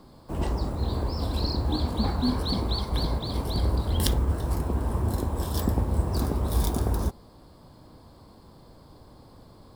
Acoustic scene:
residential area